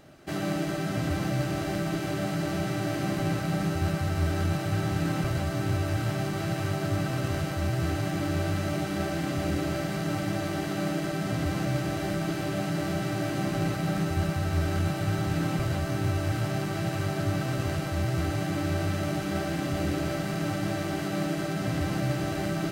Just an organ pad with several processors to create a texture.
Sound-Design, Atmospheric, Pad